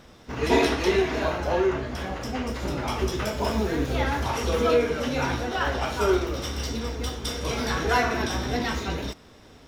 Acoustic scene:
restaurant